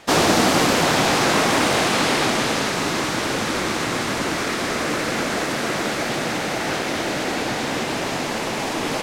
A stereo recording of the Pacific Ocean.
beach, breaking-waves, coast, ocean, pacific, pacific-ocean, sea, sea-shore, seaside, shore, surf, wave, waves